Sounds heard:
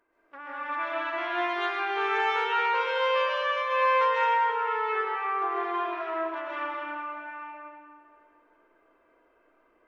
trumpet, brass instrument, musical instrument, music